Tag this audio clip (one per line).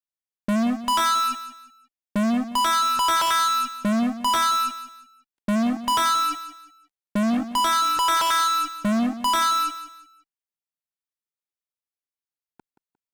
analog
arcade
coins
jump
videogame